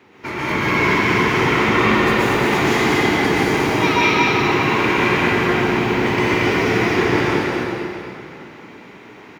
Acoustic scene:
residential area